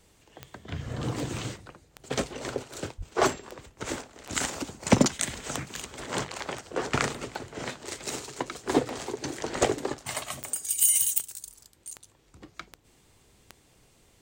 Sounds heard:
keychain, wardrobe drawer open close